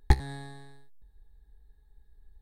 Ping Sound Ricochet
Ping sound with mid freqs - synthetic bounce
interface, press, select, menu, game, button, click, short, option, hi-tech, switch